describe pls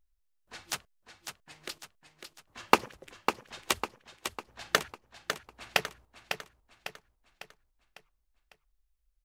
Melon Impact 2
Shooting a melon with a longbow.